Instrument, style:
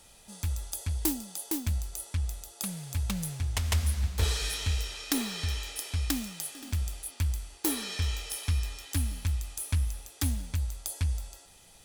drum kit, latin